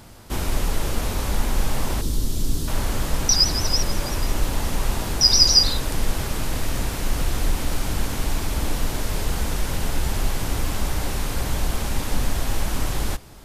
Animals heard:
Yellow-rumped Warbler